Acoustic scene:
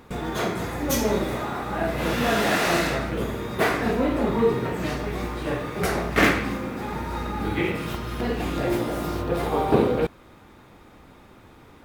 cafe